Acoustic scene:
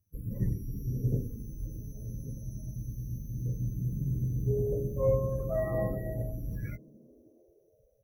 elevator